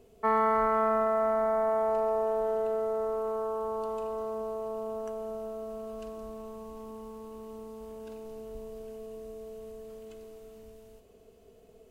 a multisample pack of piano strings played with a finger